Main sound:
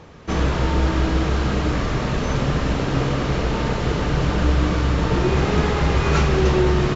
fan